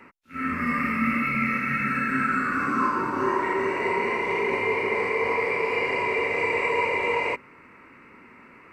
deep insane laugh
evil and mad laugh
dark, deep, evil, fear, gothic, horror, human, insane, laugh, laughter, mad, man, psychotic, scary, suspense, terrifying, terror, threatening, thrill